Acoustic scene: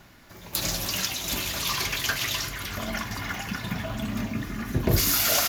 kitchen